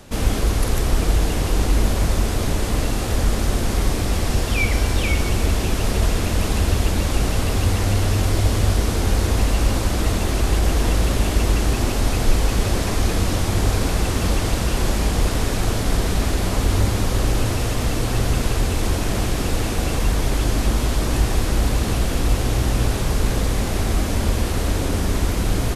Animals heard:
Baltimore Oriole, Great Crested Flycatcher